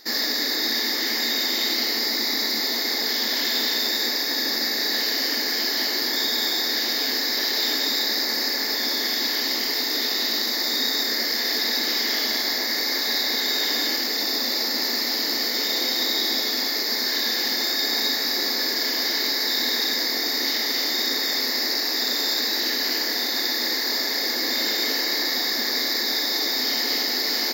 Nighttime ambiance recorded at 2 a.m. in my backyard.